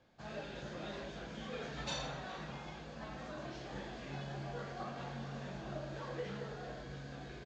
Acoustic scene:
crowded indoor